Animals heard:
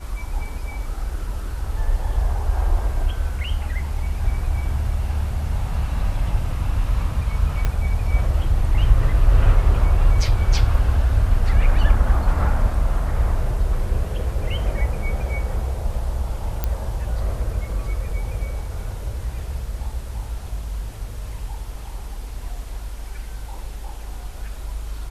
Common Bulbul, Sulphur-breasted Bushshrike